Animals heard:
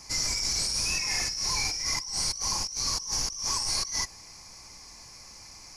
Black-tailed Trogon, Hauxwell's Thrush, Paradise Tanager, Spot-winged Antshrike